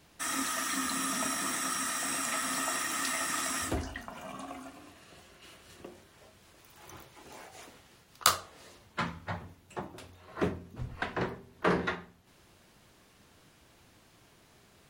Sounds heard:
door open close, light switch, running water